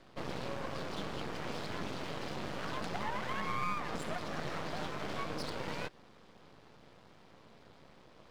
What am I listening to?
Set of recordings made for the postproduction of "Picnic", upcoming short movie by young argentinian film maker Vanvelvet.
ambience, barcelona, ciutadella-park, exterior, mono, urban, walla